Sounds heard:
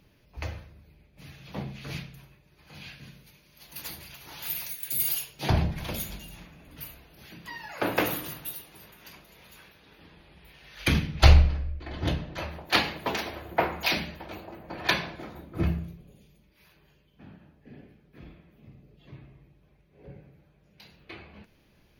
door open close, footsteps, keychain